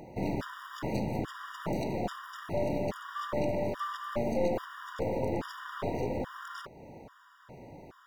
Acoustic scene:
crowded indoor